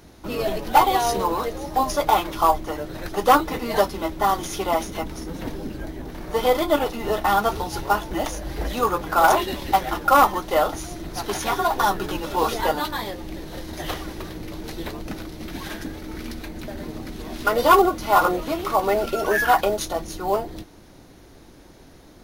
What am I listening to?
From summer 2008 trip around Europe, recorded with my Creative mp3 player.Announcement on train in 3 languages!
train, travel, field-recording